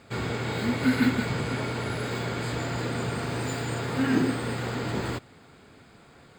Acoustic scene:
subway